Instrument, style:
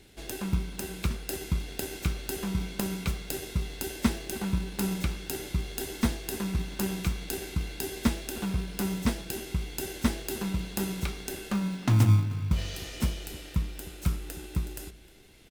drum kit, dance